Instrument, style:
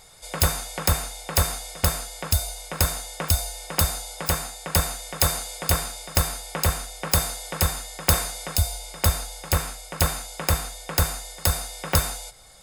drum kit, rock